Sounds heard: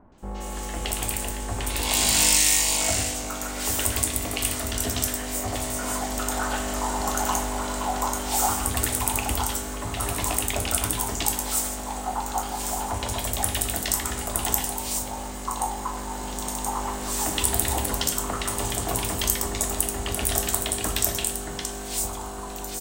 coffee machine, keyboard typing